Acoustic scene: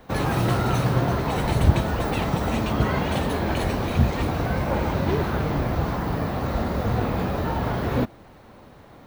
residential area